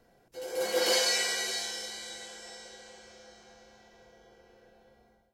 CYMBAL crescendo0POINT7secpeakMS
Mid/Side Crashes, Variation #4
drums, percussion, crash-cymbal, stereo, crescendo, DD2012, crash, 1-shot, mid-side